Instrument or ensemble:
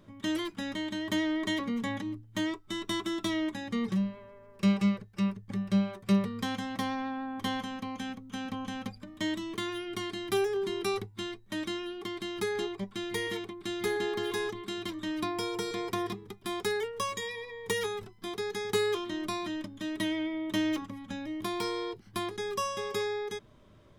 acoustic guitar